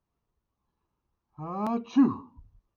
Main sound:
sneeze